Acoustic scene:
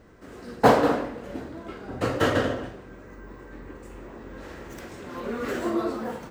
cafe